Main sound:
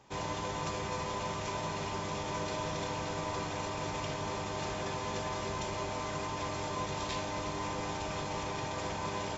pump